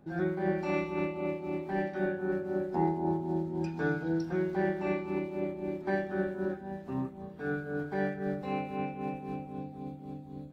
Slow tremolo guitar sound that I made to use in the intro of a video
electric, tremolo, tremolo-guitar